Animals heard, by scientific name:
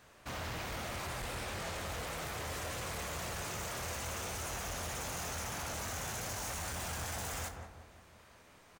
Chorthippus biguttulus